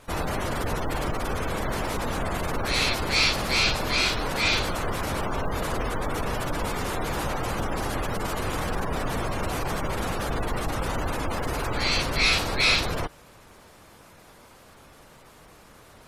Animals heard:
Steller's Jay